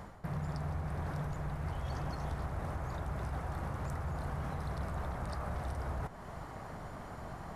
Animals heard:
Black-capped Chickadee